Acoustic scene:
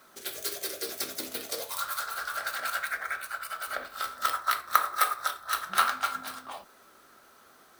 restroom